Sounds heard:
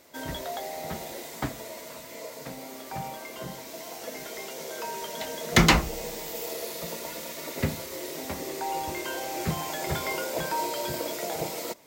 door open close, footsteps, phone ringing, running water